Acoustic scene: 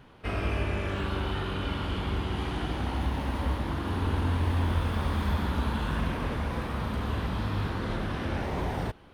street